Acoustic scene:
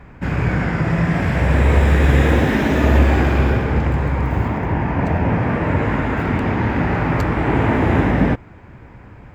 street